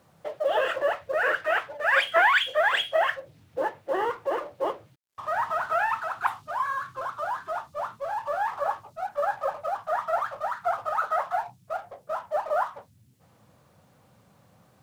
Squeaking Guinea Pigs
Squeaking sounds of guinea pigs
guinea, pig, pigs, sound, squeak, squeaking, squeal, squealing